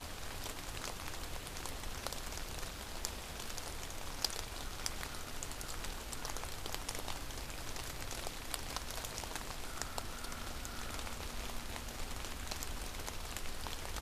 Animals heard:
American Crow